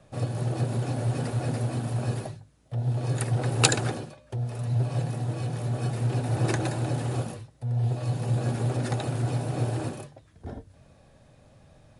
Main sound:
sewing machine